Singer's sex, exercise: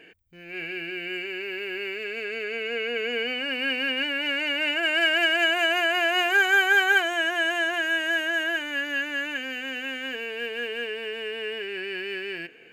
male, scales